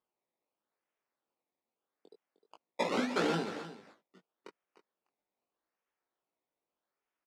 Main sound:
cough